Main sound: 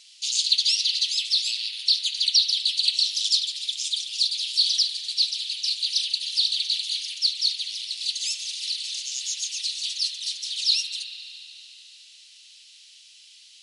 bird chirp